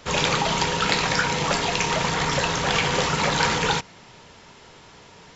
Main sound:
pump